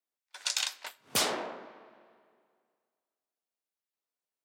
GASP Sniper Load and Fire 1
Sound FX for loading and firing a sniper rifle - variation 1.
Shot, FX, Weapon, Action, Sniper